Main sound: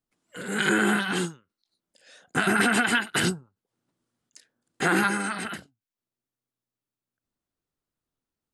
throat clearing